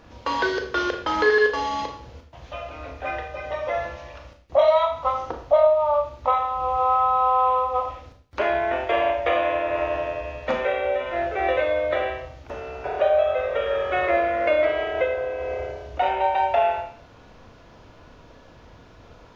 Children's Toy Musical Samples
Samples of children's toys playing different music. 4 Piano, 3 Guitars, 2 Vocals, childlike synths and celestas, and a various other drum beats in different styles.
banjo, celesta, children, guitar, kalimba, kid, low-quality, music, piano, riff, sample, sax, steel, synth, toy, violin, vocals